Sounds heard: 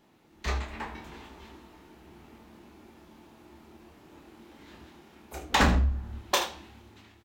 door open close, light switch